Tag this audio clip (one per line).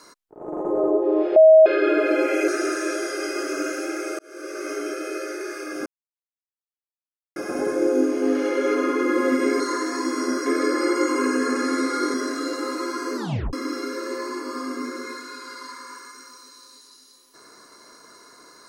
euphoric
soft
electronica
far
spacey
warm
atmospheric
chillwave
pad
ambience
chillout
melodic
calm
polyphonic
distance